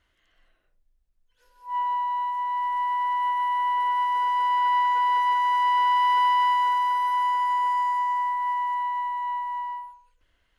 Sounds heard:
wind instrument and woodwind instrument, musical instrument, music